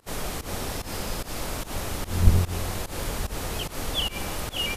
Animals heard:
American Robin, Orange-crowned Warbler